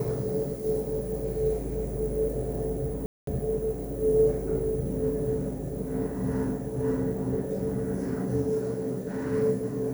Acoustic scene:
elevator